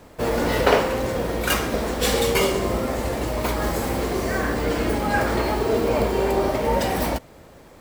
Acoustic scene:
restaurant